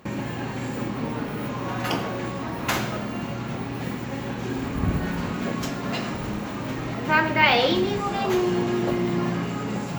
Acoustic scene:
cafe